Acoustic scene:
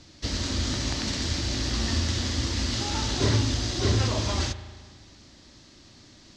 restaurant